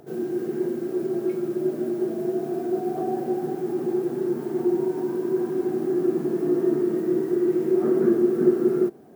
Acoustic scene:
subway